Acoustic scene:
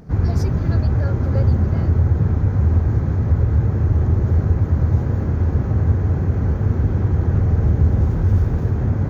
car